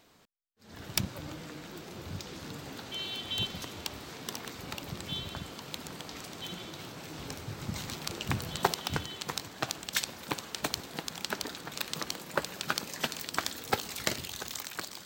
Rain, car, steps
rainy day, cars moving and steps